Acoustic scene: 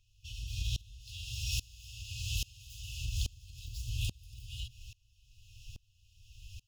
crowded indoor